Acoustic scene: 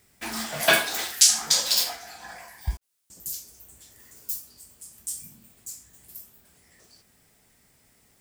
restroom